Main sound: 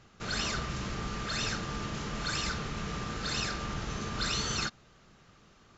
slide rail